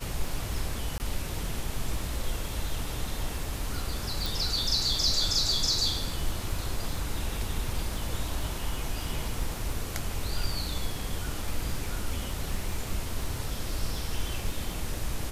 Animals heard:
Eastern Wood pewee, Ovenbird, Veery